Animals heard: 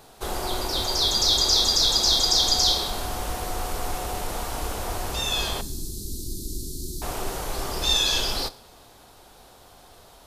Blue Jay, Common Yellowthroat, Ovenbird